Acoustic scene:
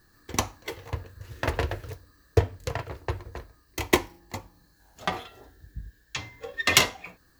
kitchen